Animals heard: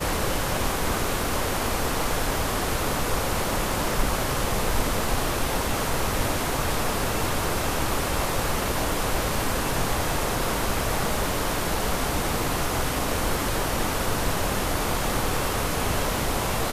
Mountain Chickadee, Red-breasted Nuthatch